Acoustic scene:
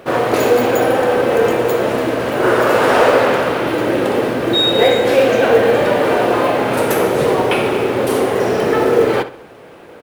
subway station